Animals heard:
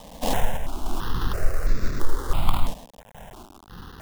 Ovenbird, Red-eyed Vireo, Scarlet Tanager